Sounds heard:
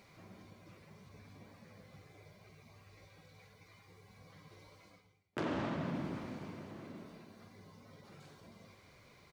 fireworks, explosion